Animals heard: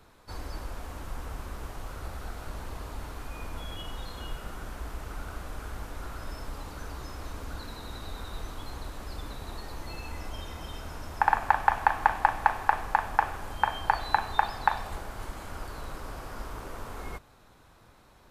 Black-throated Blue Warbler, Hermit Thrush, Winter Wren, Yellow-bellied Sapsucker